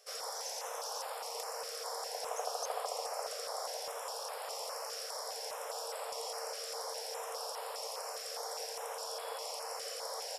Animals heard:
Black-capped Chickadee, Pileated Woodpecker